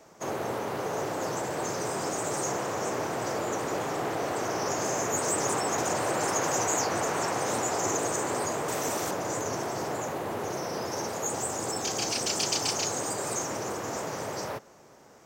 20180221 windy.forest
Pine forest ambiance, with wind on trees, bird tweets (Warbler, Serin) and some insects. Sennheiser MKH 60 + MKH 30 into Shure FP24 preamp, Tascam DR-60D MkII recorder. Decoded to mid-side stereo with free Voxengo VST plugin
ambiance, field-recording, south-spain